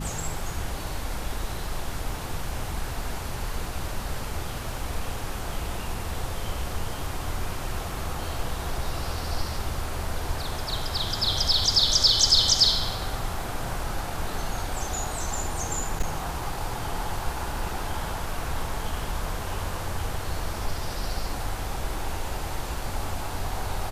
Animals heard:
Blackburnian Warbler, Ovenbird, Pine Warbler, Scarlet Tanager